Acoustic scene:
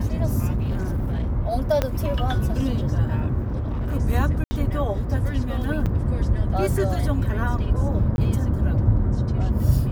car